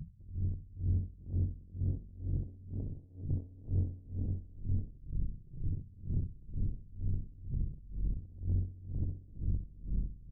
sh Star Engine 1
Developed for use as background sound/ambience for science fiction interiors. M-Audio Venom synthesizer. Low-level roar with powerful hum, changing slowly over time. Meant to evoke the sense of a starship engine room or a room full of other powerful equipment.
ambiance, futuristic, machine, M-Audio-Venom, science-fiction, synthesized